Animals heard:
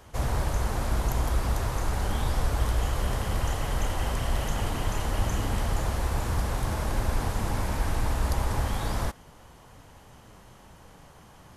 Northern Cardinal